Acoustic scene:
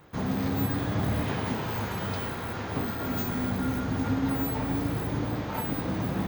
bus